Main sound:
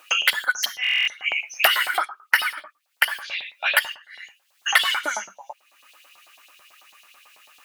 cough